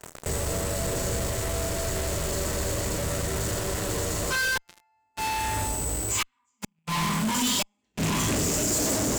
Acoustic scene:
elevator